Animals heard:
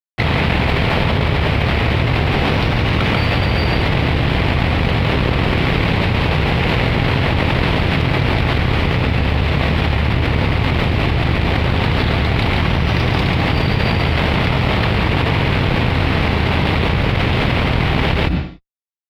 Black-throated Green Warbler